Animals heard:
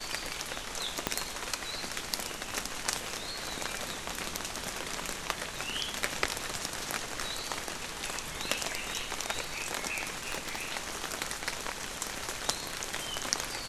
Red-billed Leiothrix